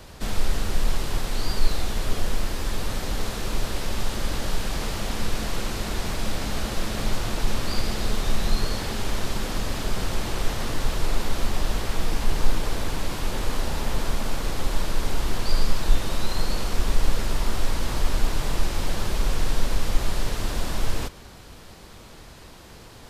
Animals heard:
Eastern Wood pewee